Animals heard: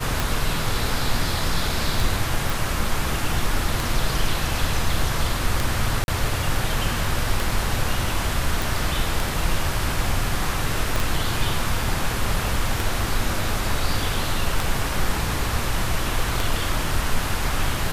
Ovenbird, Red-eyed Vireo